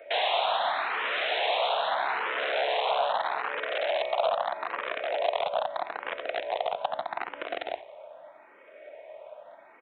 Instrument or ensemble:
clash cymbals